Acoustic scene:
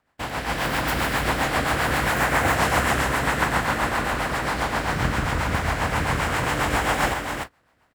street